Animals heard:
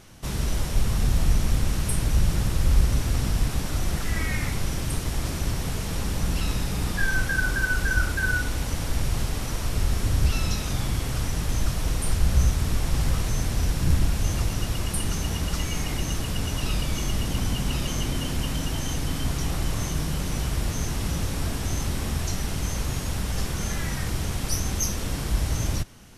Brown Jay, Long-tailed Manakin